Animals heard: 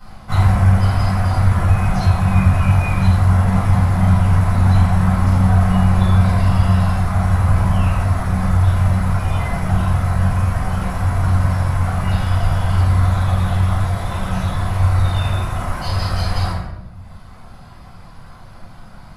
Red-winged Blackbird, Tufted Titmouse